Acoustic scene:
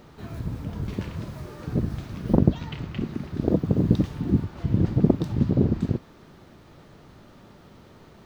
residential area